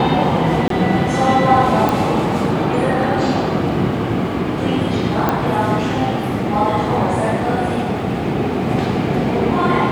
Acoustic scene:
subway station